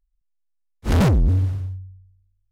HK noiseOD6
I made this in max/mxp.
bass, distorted, drum, kick, noise, oneshot, overdriven, percussion